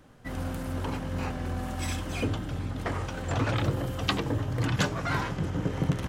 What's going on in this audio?
excavator MF 860 exterior engine digging in the ground metallic hits close with engine mono
This sound effect was recorded with high quality sound equipment and comes from a sound library called Excavator MF 860 which is pack of 83 high quality audio files with a total length of 145 minutes. In this library you'll find various engine sounds recorded onboard and from exterior perspectives, along with foley and other sound effects like digging.
car, clunk, construction, dig, digger, drive, driving, effect, engine, excavator, exterior, gas, grass, ground, heavy, machine, machinery, mechanical, mf, pushing, sound, vehicle